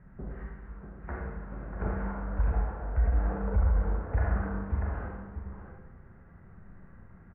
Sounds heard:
door open close, footsteps